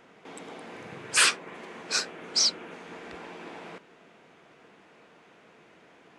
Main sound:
sniff